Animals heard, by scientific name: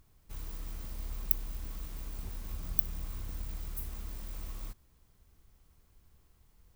Leptophyes laticauda